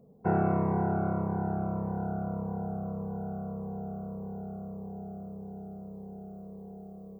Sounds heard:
piano, keyboard (musical), musical instrument, music